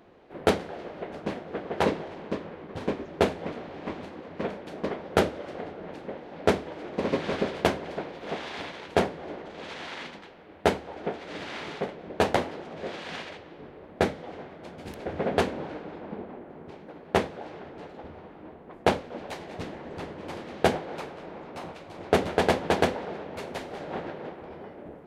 New year celebrations fireworks
NEw year celebrations recording fireworks
explosions, celebration, year, war, people, distance